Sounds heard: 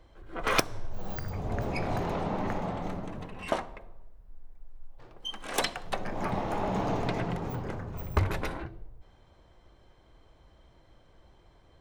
sliding door, door, domestic sounds and home sounds